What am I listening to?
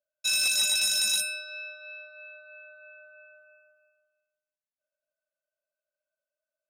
Recording of 6 inch AC bell on 50Hz supply. Using AKG 451 and Matu 828-3 interface. Typcall of bell used for school lesson change. Mic plaaced about 30 cm from bell. on carpet floor.
AC-bell, bell, Lesson-bell, School-bell